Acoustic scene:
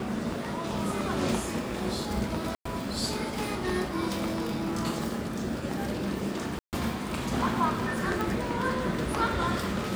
crowded indoor